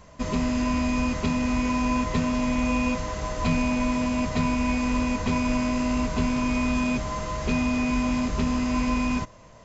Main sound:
slide rail